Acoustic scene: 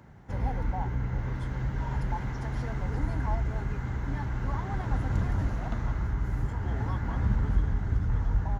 car